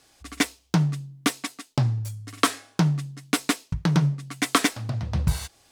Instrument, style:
drum kit, rock